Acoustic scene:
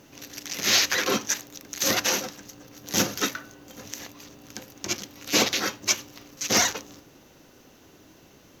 kitchen